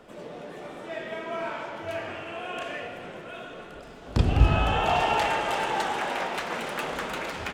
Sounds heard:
applause, cheering, human group actions